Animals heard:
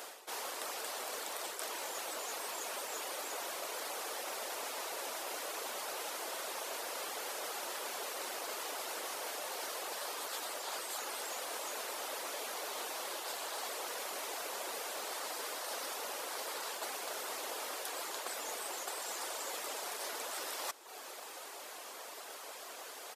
Blackburnian Warbler